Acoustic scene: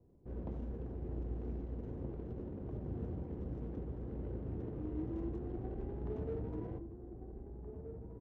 subway